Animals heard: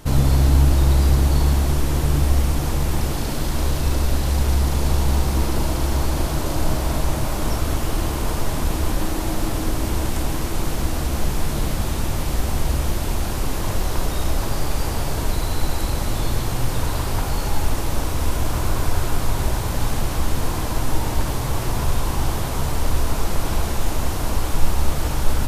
Winter Wren